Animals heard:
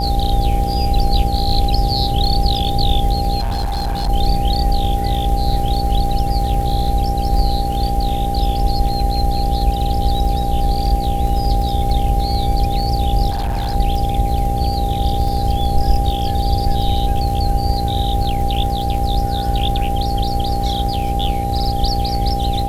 Erckel's Francolin, Eurasian Skylark, Hawaii Amakihi